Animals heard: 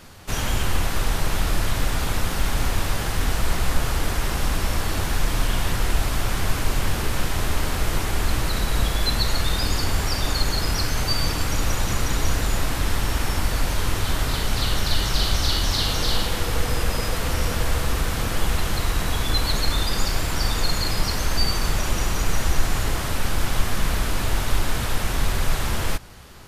Black-throated Green Warbler, Ovenbird, Winter Wren